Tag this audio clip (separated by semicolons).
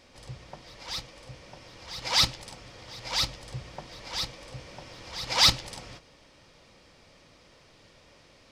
experimental; beat; distorded